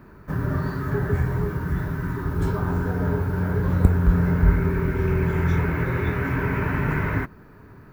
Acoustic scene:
street